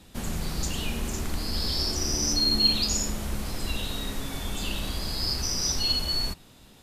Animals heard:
Black-capped Chickadee, Black-throated Green Warbler, Hermit Thrush, Red-eyed Vireo